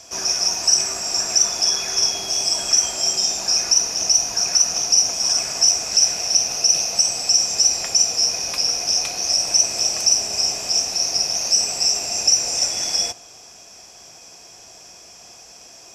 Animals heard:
Amazonian Grosbeak, Thrush-like Wren